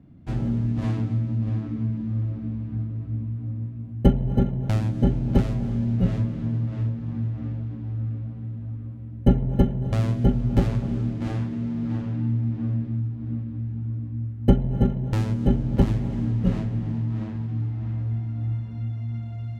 freaky news
A musical scene supporting suspenseful moments
weird, psycho, freak, suspense, science-fiction, dark, music, crazy, freaky, horror, space, sci-fi